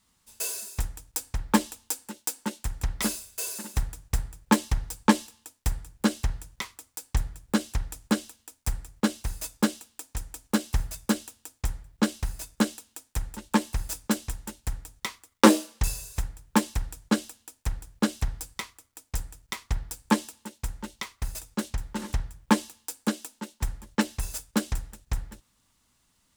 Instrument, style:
drum kit, funk